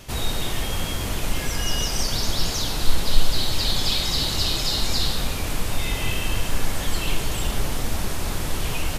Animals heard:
Black-capped Chickadee, Blackburnian Warbler, Chestnut-sided Warbler, Ovenbird, Red-eyed Vireo, Wood Thrush